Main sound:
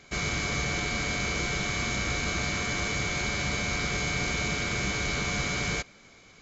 pump